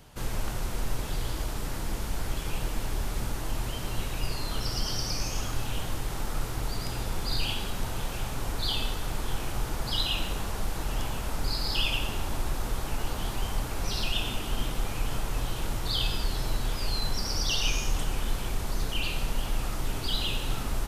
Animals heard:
Black-throated Blue Warbler, Eastern Wood pewee, Red-eyed Vireo, Scarlet Tanager